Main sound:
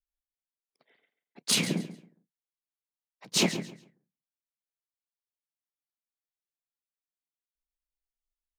sneeze